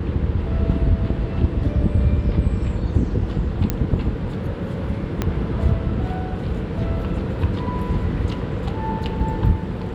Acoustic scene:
park